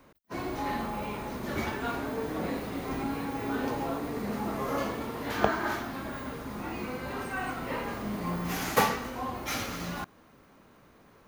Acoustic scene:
crowded indoor